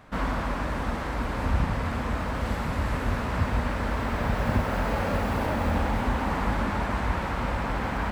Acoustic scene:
street